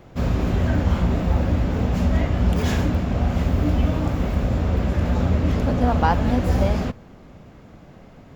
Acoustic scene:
restaurant